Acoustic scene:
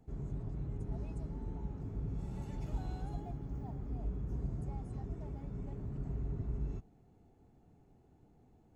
car